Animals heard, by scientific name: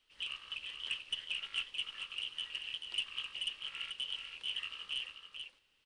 Scinax perereca, Sphaenorhynchus surdus